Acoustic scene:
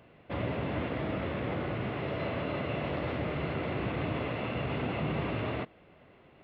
subway